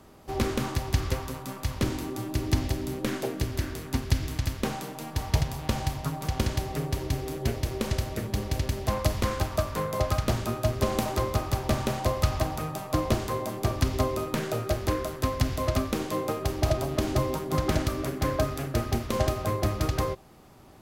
(Nov-17-2020)
Strange music fragment
Drums, synthesizers & a bass line